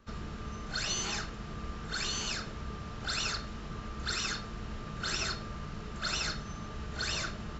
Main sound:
slide rail